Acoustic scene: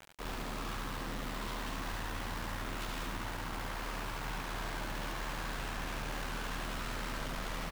street